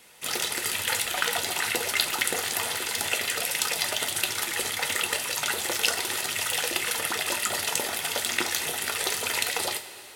111026-001 fountain sankenbach valley
Water streaming out of a small fountain and falling into a basin. Sankenbach valley near Baiersbronn, Black Forest region, Germany. Zoom H4n.